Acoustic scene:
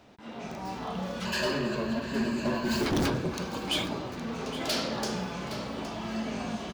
cafe